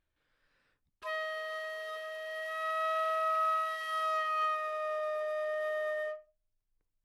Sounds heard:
wind instrument and woodwind instrument, musical instrument, music